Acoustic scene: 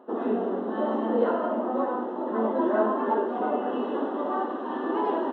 cafe